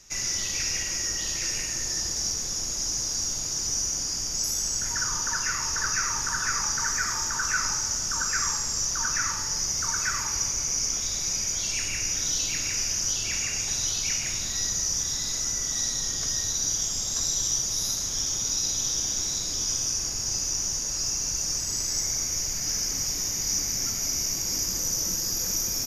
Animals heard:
Black-faced Antthrush, Buff-breasted Wren, Rufous-fronted Antthrush, Thrush-like Wren, unidentified bird